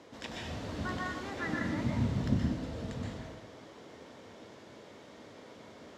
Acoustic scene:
park